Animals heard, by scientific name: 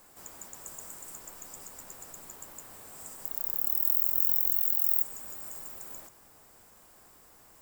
Saga hellenica